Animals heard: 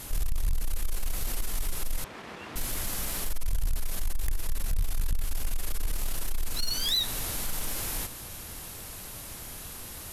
Hawaii Amakihi